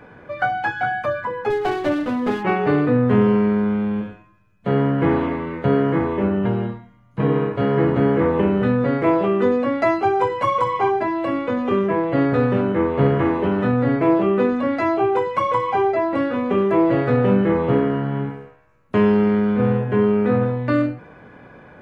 Practice Files from one day of Piano Practice (140502)
Logging, Piano, Practice